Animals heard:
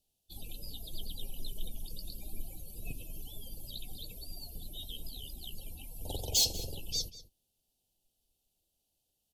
Eurasian Skylark, Hawaii Amakihi